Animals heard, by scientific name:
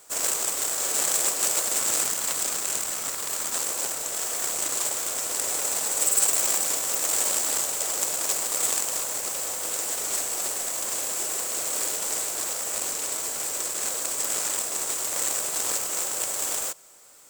Pholidoptera griseoaptera